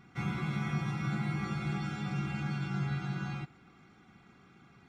LAYERS 022 - Giant Dust Particle Drone-112
LAYERS 022 - Giant Dust Particle Drone is an extensive multisample packages where all the keys of the keyboard were sampled totalling 128 samples. Also normalisation was applied to each sample. I layered the following: a soundscape created with NI Absynth 5, a high frequency resonance from NI FM8, another self recorded soundscape edited within NI Kontakt and a synth sound from Camel Alchemy. All sounds were self created and convoluted in several ways (separately and mixed down). The result is a dusty cinematic soundscape from outer space. Very suitable for soundtracks or installations.
soundscape, dusty, space, cinimatic, multisample, pad